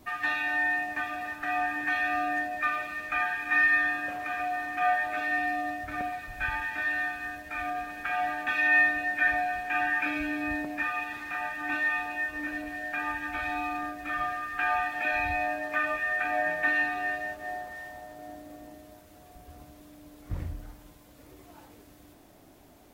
The old church bell of my village in Cyprus. This church bell probably still exists, but we don't hear it very often because they replaced it with an electric one which doesn't produce the same sound. The old church bell was manual, and it was never the same because each person ringing it was adding its own speed, rhythm etc.
The electrick one is always the same all the time.
The church bell was recorded on Saturday, the 3rd of April 2010, at 11 pm. It was the call for the Easter Service which starts at 11 pm and finishes just before 3 am in the morning.
It was recorded with a nokia n95 mobile phone, and I had to boost the volume.
The recording quality is not the best, but I want to keep this sound because I grew up with it and I don't want it to disappear.
Nikos